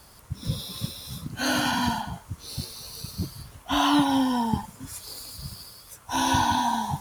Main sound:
sigh